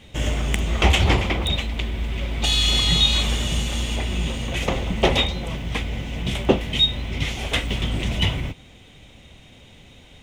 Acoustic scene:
bus